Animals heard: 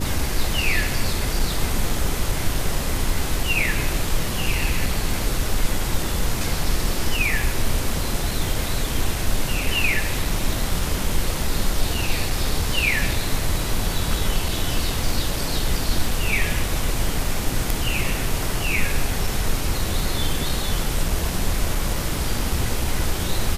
Ovenbird, Veery